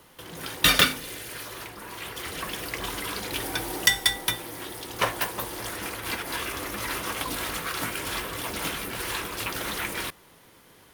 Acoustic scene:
kitchen